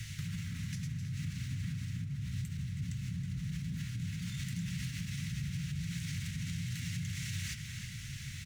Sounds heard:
thunder, thunderstorm